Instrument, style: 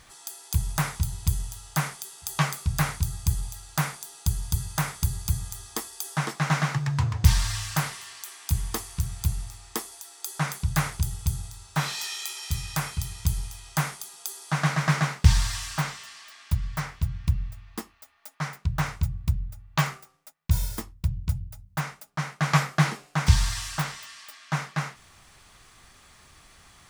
drum kit, rock